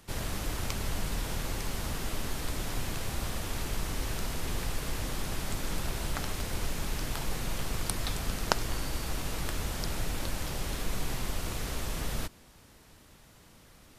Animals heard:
Black-throated Green Warbler